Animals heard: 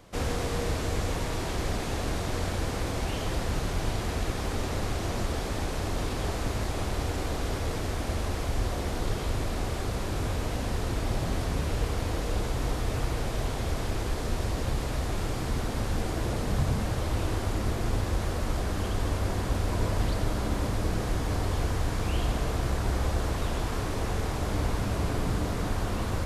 Great Crested Flycatcher